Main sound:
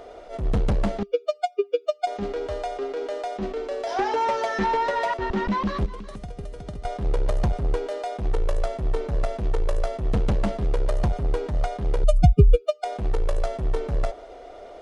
cowbell